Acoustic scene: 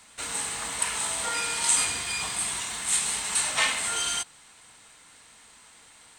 cafe